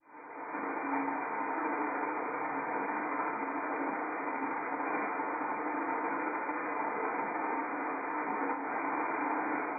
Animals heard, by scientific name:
Eupholidoptera smyrnensis